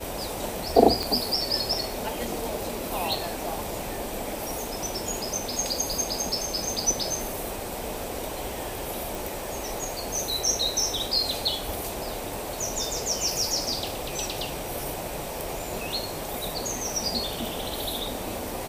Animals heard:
Brown Woodland-Warbler